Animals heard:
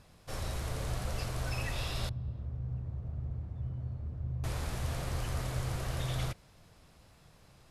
Red-winged Blackbird